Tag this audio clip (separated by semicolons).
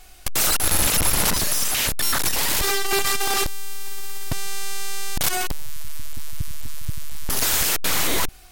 glitch; lo-fi; loud; noise